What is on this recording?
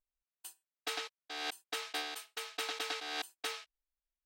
techno percusion loop
glitch, loop, percusion, snare, techno